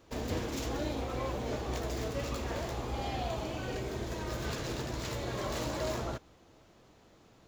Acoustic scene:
crowded indoor